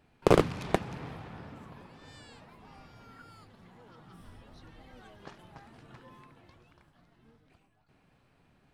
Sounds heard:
crowd, fireworks, human group actions, explosion